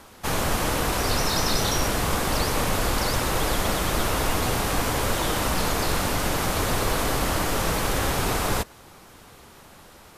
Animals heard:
Dusky Flycatcher, Fox Sparrow, MacGillivray's Warbler